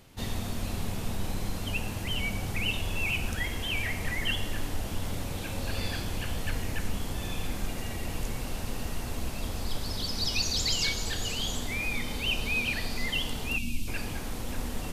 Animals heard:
American Robin, Black-and-white Warbler, Black-throated Blue Warbler, Blue Jay, Chestnut-sided Warbler, Eastern Wood pewee, Rose-breasted Grosbeak, Wood Thrush